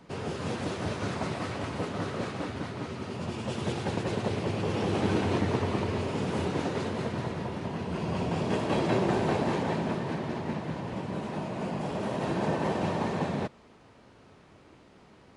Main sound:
bird chirp